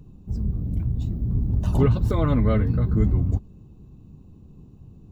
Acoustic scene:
car